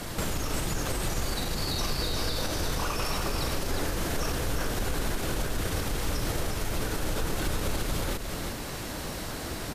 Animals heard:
Black-throated Blue Warbler, Blackburnian Warbler